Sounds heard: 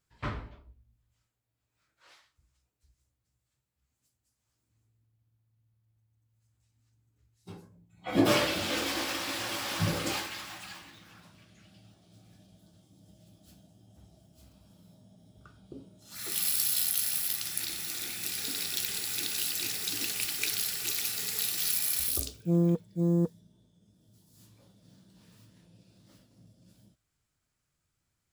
door open close, phone ringing, running water, toilet flushing